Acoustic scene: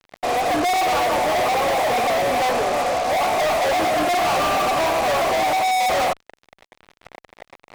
subway station